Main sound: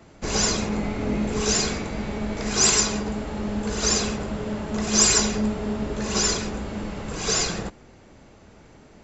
slide rail